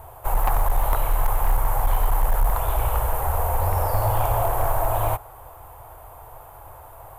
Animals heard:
Eastern Wood pewee, Red-eyed Vireo